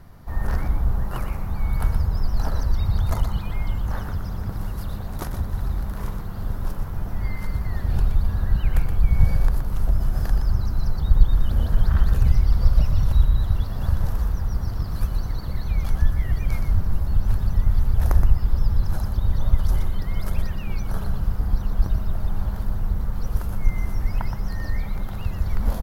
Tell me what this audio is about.
Recording of a highland cow walking and munching on a grass, birds and sheep in the background.